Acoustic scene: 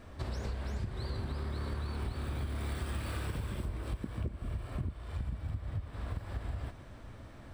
street